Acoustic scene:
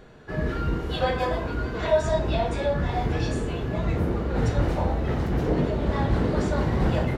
subway